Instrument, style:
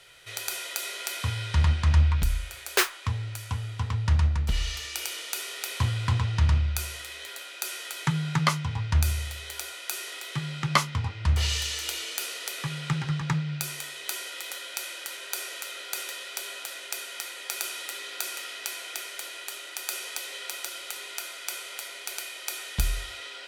drum kit, jazz